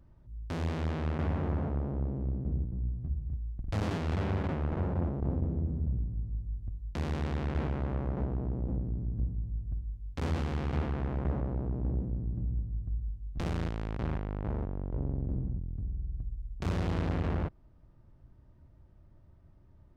Chasing Molly os an experimental sound landscape built with no purpose but fill the void between a night without sleep and a stormed mind